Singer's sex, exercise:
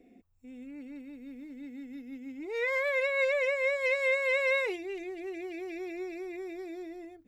male, long tones